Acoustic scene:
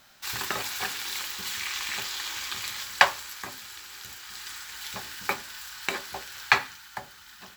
kitchen